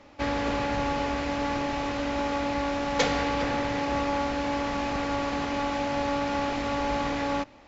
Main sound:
fan